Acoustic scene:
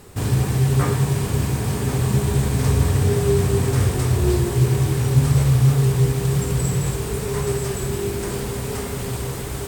elevator